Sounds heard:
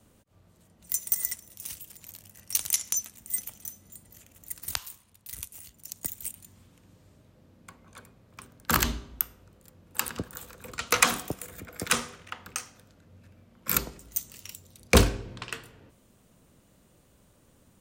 door open close, keychain